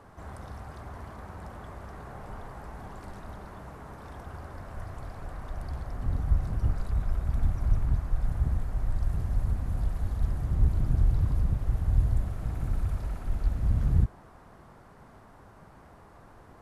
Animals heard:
Downy Woodpecker